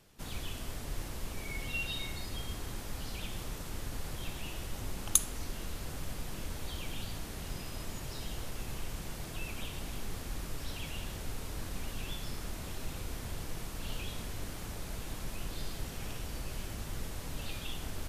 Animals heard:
Black-throated Green Warbler, Hermit Thrush, Red-eyed Vireo